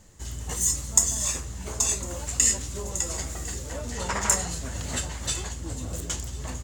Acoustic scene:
restaurant